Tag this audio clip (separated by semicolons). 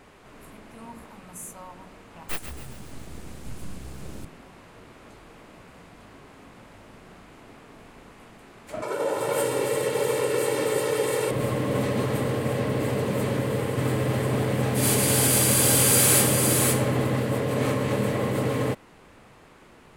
tools; worktools